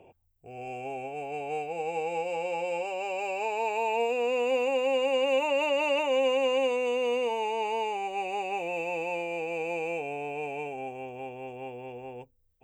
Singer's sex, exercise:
male, scales